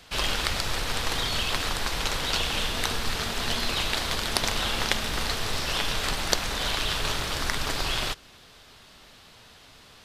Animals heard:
Ovenbird, Red-eyed Vireo